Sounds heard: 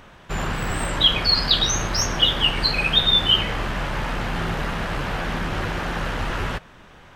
bird, wild animals, animal